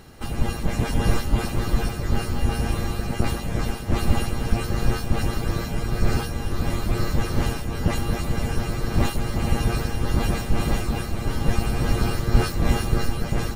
1.This sample is part of the "Noise Garden" sample pack. 2 minutes of pure ambient droning noisescape. Nice bubbling harmonic noise.